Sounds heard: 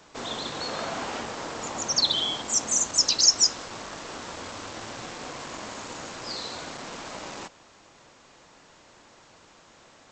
bird vocalization and bird call and bird song, bird, wild animals, animal